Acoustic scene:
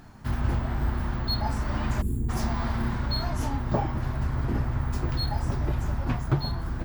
bus